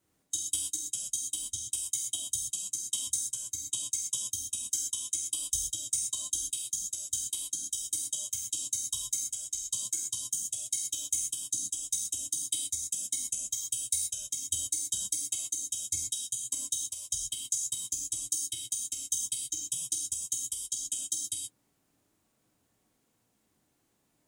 Ticking Stopwatch
A ticking analog stopwatch. No frills. Can be looped.
Analog-Stopwatch, Beat, Frenetic, Pulse, Stopwatch, Ticking, Timer